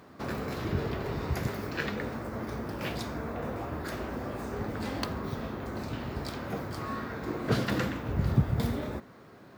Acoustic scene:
residential area